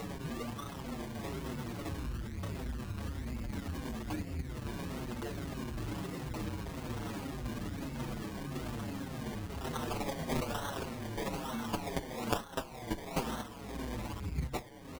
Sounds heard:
door open close, footsteps, keychain